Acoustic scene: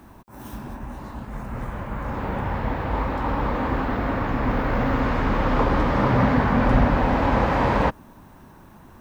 residential area